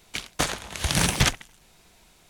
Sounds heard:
crumpling and crinkling